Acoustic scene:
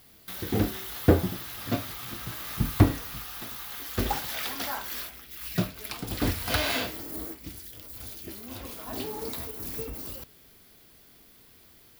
kitchen